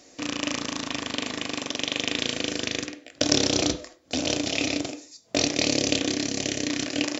This is the sound of a car hunk.
foley, hunk, cartoony